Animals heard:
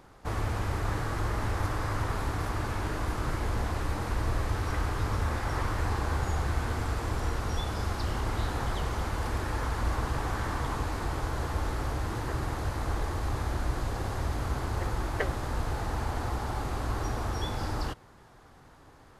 Song Sparrow, unidentified bird